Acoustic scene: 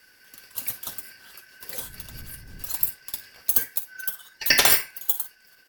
kitchen